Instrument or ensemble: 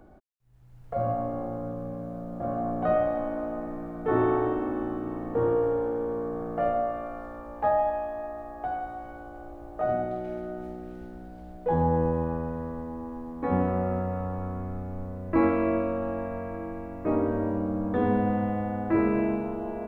solo piano